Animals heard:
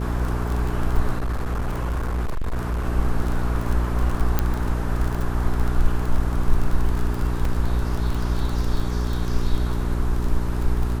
Ovenbird